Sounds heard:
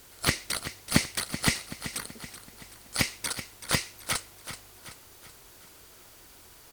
scissors, domestic sounds and home sounds